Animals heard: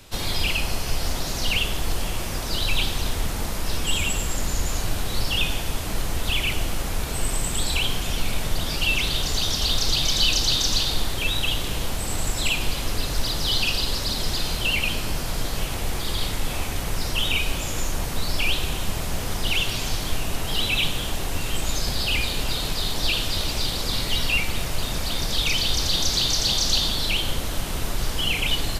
Black-capped Chickadee, Black-throated Blue Warbler, Chestnut-sided Warbler, Ovenbird, Red-eyed Vireo